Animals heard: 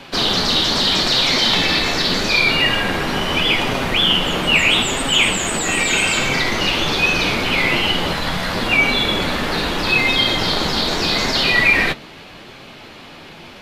Black-and-white Warbler, Black-throated Green Warbler, Ovenbird, Rose-breasted Grosbeak, Scarlet Tanager, Wood Thrush